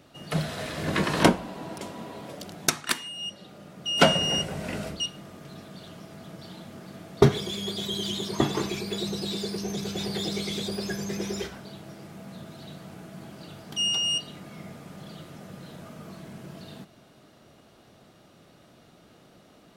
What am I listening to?
(Trying to)operate/operating a very tricky-to-use vending machine. What I had to do was keep pressing this button until I could get what I wanted.
annoying, beep, button, machine, motor, press, squeaky, vending, vending-machine